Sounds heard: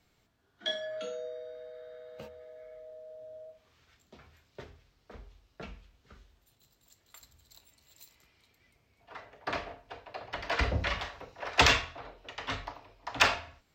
bell ringing, door open close, footsteps, keychain